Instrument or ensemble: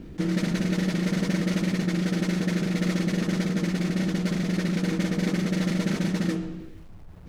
snare drum